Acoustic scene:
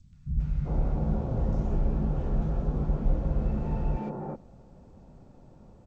elevator